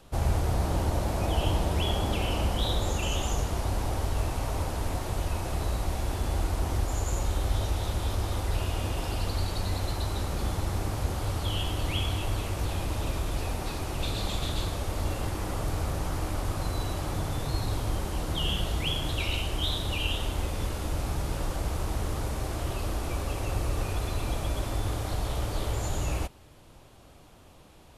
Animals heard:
Red-winged Blackbird, Scarlet Tanager